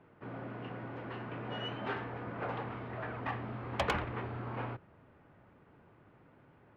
back door open and close
This is a recording of the back door at the Folsom St. Coffee Co. in Boulder, Colorado. The door opens and then closes, repeatedly.
coffee, door, shop